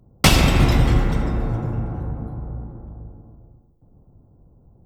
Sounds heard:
shatter, boom, glass, explosion